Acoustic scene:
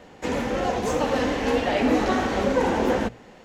crowded indoor